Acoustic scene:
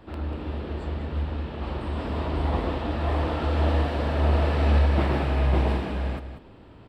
subway station